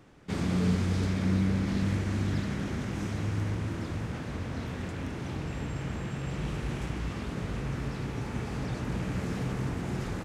traffic heavy dense boulevard Dakar, Senegal, Africa